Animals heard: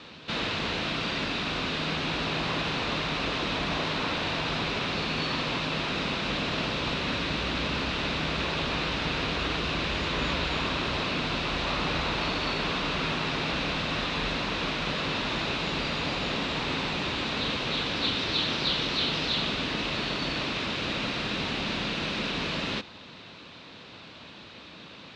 Black-throated Green Warbler, Golden-crowned Kinglet, Ovenbird